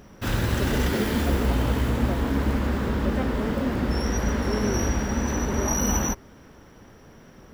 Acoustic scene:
street